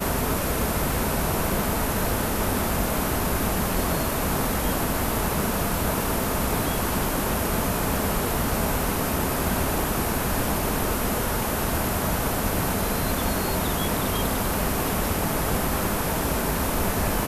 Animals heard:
White-crowned Sparrow, unidentified bird